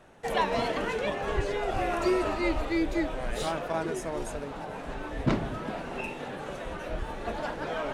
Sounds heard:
crowd, fireworks, human group actions, explosion